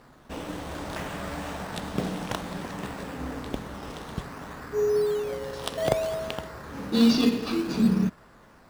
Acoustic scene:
elevator